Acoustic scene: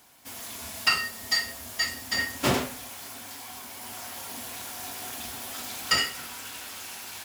kitchen